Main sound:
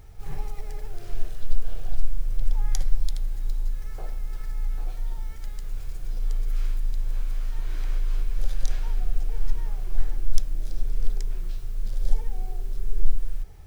mosquito